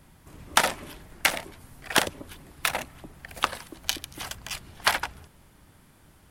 SKI WALKING
Sound of Children Skis while walking to the lift
Bindings, Ski, Skis, Sound, Winter